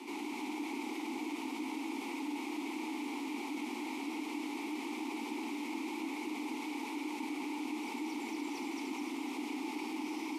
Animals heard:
Black-throated Green Warbler, Blackburnian Warbler